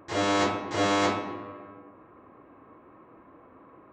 Alarm Loop 1 V3
A sawtooth frequency with some reverb that sounds like an alarm of some kind.
alarm, audacity, computer-generated, synthesized